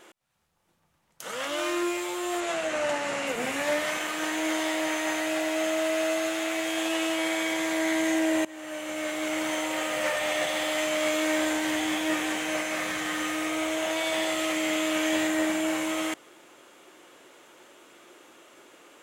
Handheld Blender
A mono recording of blending vegetables in a pan to make a soup. Rode NT4 > FEL battery pre-amp > Zoom H2 line in
blender, cooking, liquidiser, macerator, mono, soup